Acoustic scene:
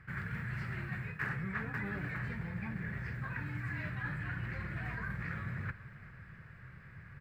crowded indoor